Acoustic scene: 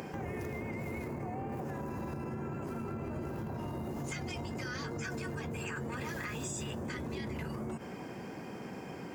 car